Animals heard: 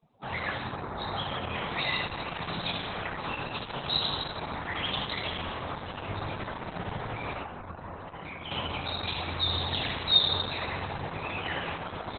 Eastern Towhee, Gray Catbird